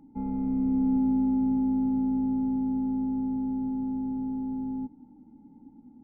ae feedback
Created with Reason using several different effects